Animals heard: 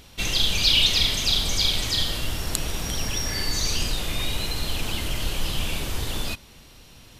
Black-throated Green Warbler, Eastern Wood pewee, Ovenbird, Red-eyed Vireo